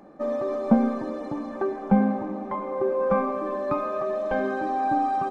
Synth based melody loop with plucked and bell sounds to be cut-up and arranged as required
bell, instrumental, loop, melancholic, melody, music, pluck, Song, synth, theme